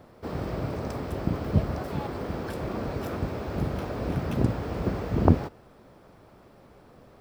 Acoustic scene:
park